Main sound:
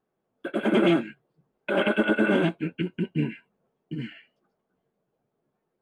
throat clearing